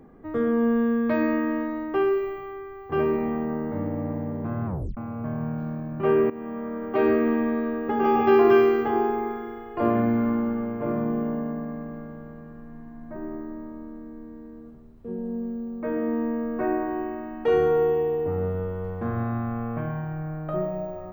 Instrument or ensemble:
solo piano